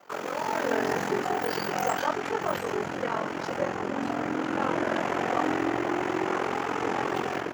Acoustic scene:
bus